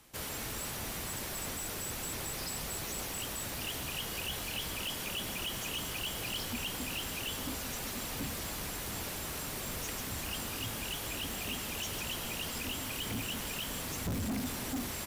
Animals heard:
Yellow-breasted Apalis